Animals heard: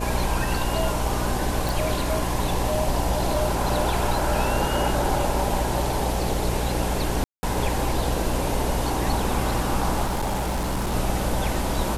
Blue-naped Mousebird